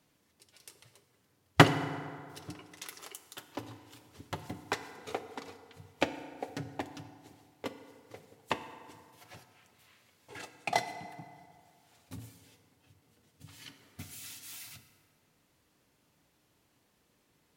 knocking wooden door and moving things over wooden surface